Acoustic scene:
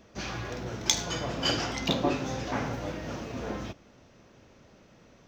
crowded indoor